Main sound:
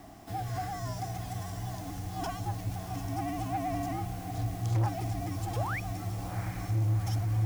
mosquito